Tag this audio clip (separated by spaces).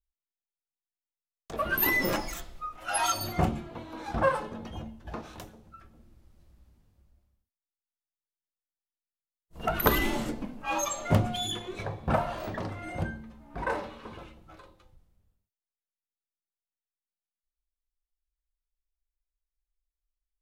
closing cowboy door field-recording opening saloon sheriff slam west western